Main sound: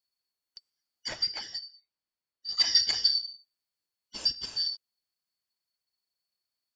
cough